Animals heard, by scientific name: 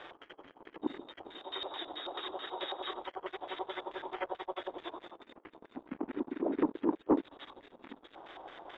Lyristes plebejus